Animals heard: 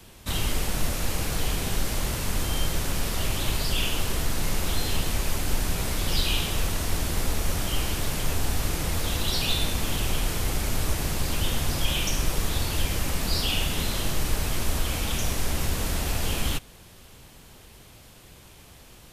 Hermit Thrush, Red-eyed Vireo